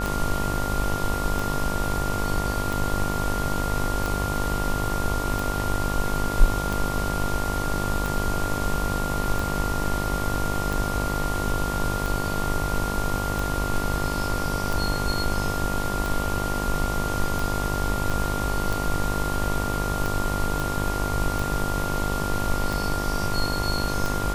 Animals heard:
Black-throated Green Warbler